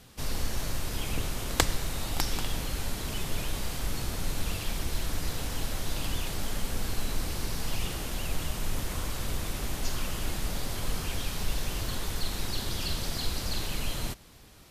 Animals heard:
Black-throated Blue Warbler, Ovenbird, Red-eyed Vireo, Winter Wren